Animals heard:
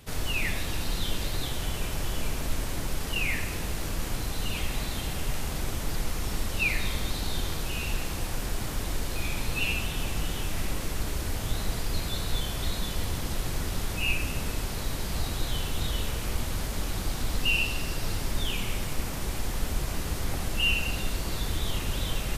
Veery